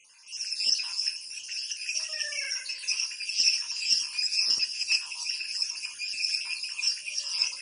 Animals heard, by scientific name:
Dendropsophus minutus, Dendropsophus nanus, Leptodactylus podicipinus, Physalaemus albonotatus, Scinax fuscovarius